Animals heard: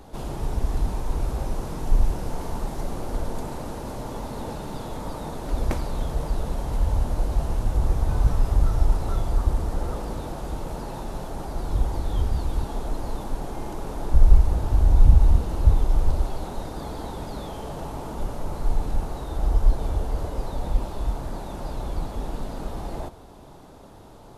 Canada Goose, Red-winged Blackbird